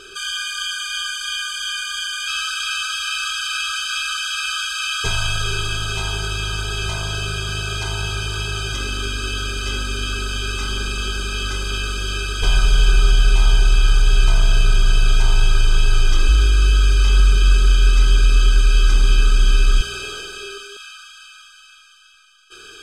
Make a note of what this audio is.
Thriller Score Horror Scene
Made back in 2005 for a Slasher Rap Beat on FL4 or 5.. Used Strings and a dark pad, also a slap bass. I was really into Bone Thugs n Harmony back then, so I really wanted to take the gangsta feel to a whole different level .. It just turned into a Slasher thriller Horror type beat .. ofcourse i took the beat off bc I wanted to share only the score..
If used on anything , I would like to watch or listen . If making for a scene, maybe I can extend it for you , Hit me up.
Background, Horror, Killer, loop, Movie, Music, Pad, Scary, Scene, Score, Slasher, Spooky, Strings, Thriller